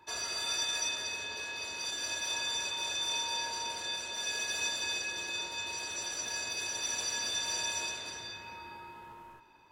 School Bell
our, town